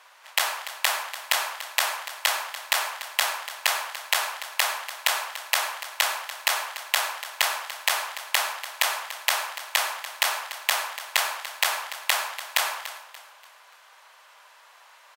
Basic Clap-Loop
Basic clap loop with some delay.